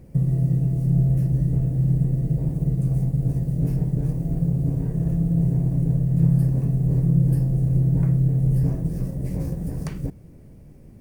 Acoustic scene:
elevator